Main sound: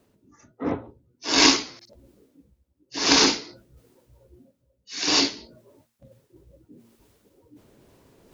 sneeze